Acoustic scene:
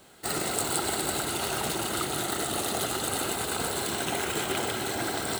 park